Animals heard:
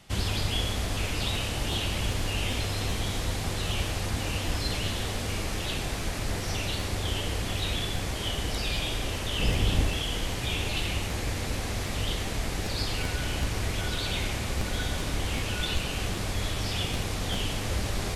Red-eyed Vireo, Scarlet Tanager